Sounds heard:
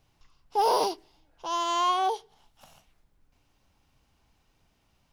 speech, human voice